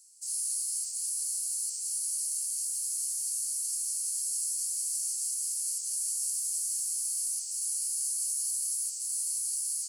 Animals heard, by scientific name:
Cicadatra atra